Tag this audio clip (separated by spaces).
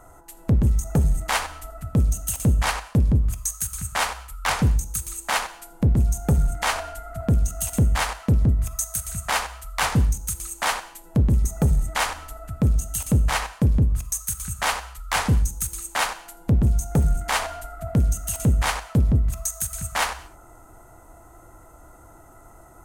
130-bpm beats drum-loop drums percussion-loop